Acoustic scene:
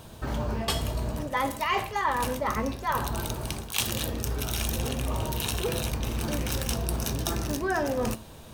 restaurant